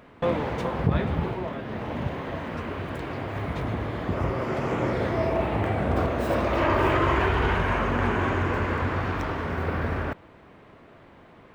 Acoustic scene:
street